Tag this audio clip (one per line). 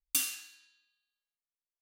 multisample
hi-hat
velocity
1-shot